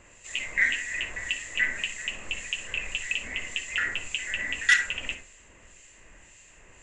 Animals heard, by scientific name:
Boana bischoffi, Leptodactylus latrans, Sphaenorhynchus surdus